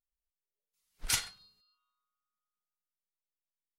Sword Slice
Recorded with Rode SE3
Layered metal scraping sounds from kitchen knives, pieces of sheet metal and replica swords along with vegetables for the gore impact.
Cut, Slice, Fight, Weapon, Sword